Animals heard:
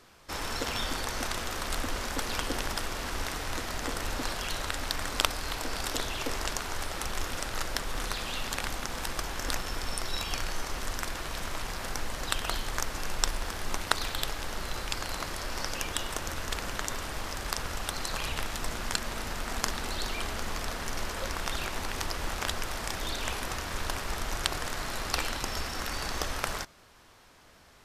Black-throated Blue Warbler, Black-throated Green Warbler, Red-eyed Vireo